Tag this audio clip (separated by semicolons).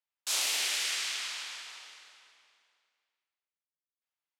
convolution; space-designer; ir; reverb; uad